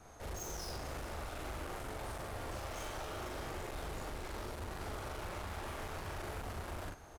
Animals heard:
Red-winged Blackbird, Song Sparrow